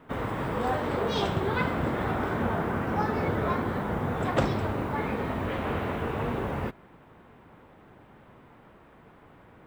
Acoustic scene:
residential area